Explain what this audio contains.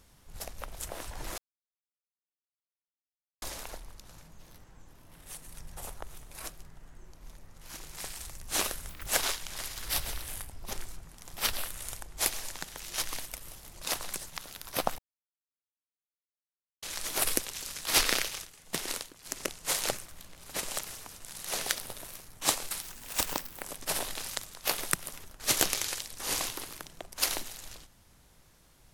sfx turnschuhe im wald 02
Walking on gravel and leaves in the forest
leaves, forest, Walking, steps, gravel, running